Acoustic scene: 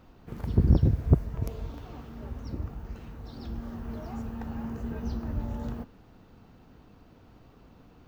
park